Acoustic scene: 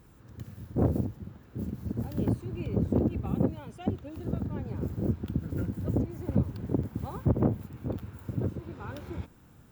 residential area